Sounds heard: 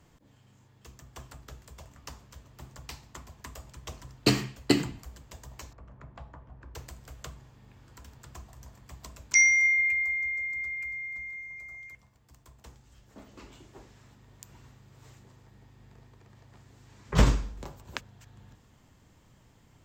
keyboard typing, phone ringing, window open close